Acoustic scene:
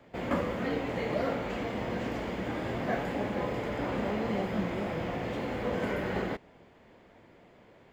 cafe